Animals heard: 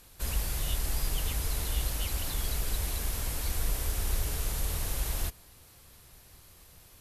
Eurasian Skylark